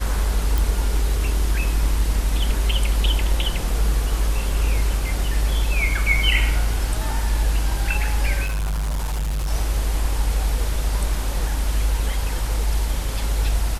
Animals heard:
Common Bulbul, White-browed Robin-Chat